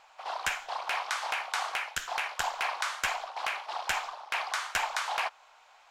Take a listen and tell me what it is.
A noisy techno loop with claps and finger snaps